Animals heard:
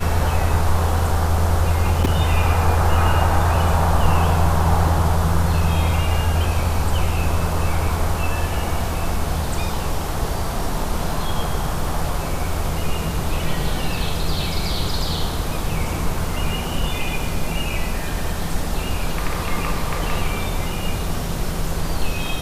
American Robin, Ovenbird, Wood Thrush, Yellow-bellied Sapsucker